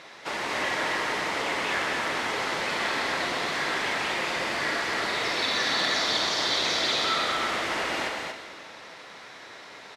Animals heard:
American Crow, Ovenbird